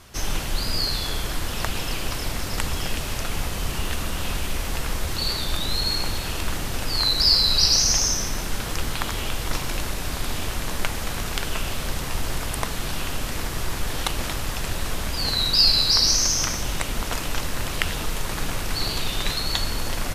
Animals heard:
Black-throated Blue Warbler, Eastern Wood pewee, Ovenbird, Red-eyed Vireo